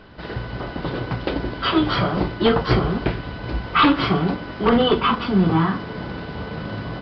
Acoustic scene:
elevator